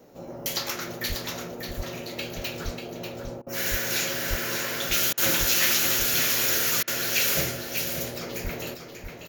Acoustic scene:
restroom